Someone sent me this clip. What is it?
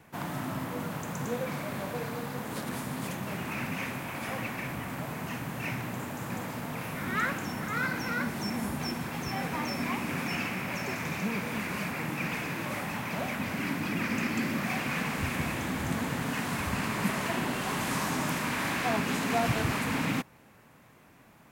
Park Zeist birds children walla october 2010
Zoom H4n X/Y stereo field-recording in Zeist, the Netherlands. General ambiance of park, residential.
atmosphere, walla, soundscape, background, ambient, netherlands, birds, background-sound, field-recording, atmos, ambiance, atmo, general-noise, park, zeist, ambience, children, dutch, holland